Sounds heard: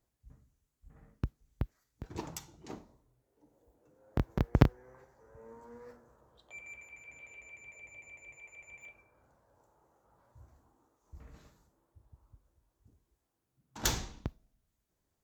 bell ringing, door open close, footsteps